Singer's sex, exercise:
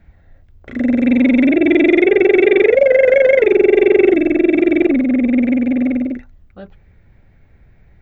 female, arpeggios